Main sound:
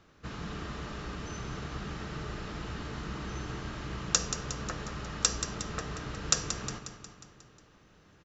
valve